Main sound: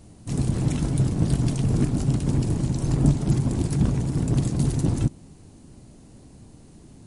fire